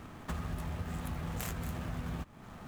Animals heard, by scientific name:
Chorthippus brunneus